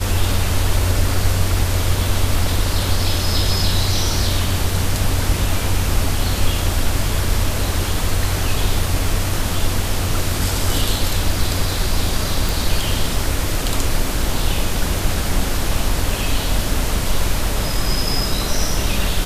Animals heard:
Black-throated Green Warbler, Ovenbird